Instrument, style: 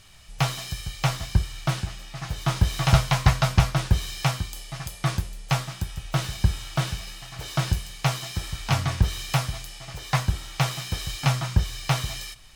drum kit, afrobeat